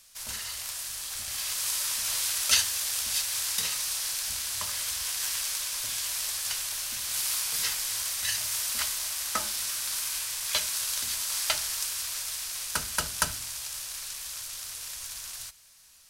Frying onion
Frying large amount of the onion.
cook, fry, oil, onion